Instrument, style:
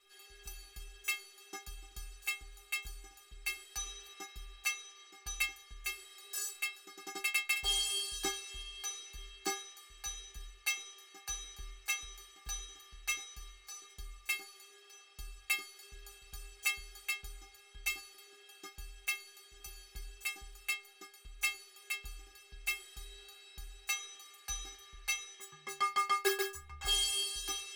drum kit, funk